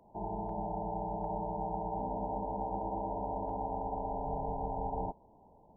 death sound1
horror-effects, horror-fx